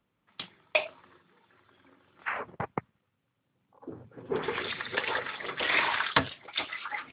Washing the dishes
Daily activity in the morning.
Tap, Wash, Splash, Water, Kitchen, Washing, Dish, Sink